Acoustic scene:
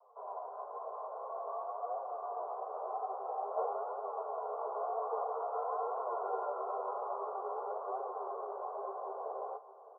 subway station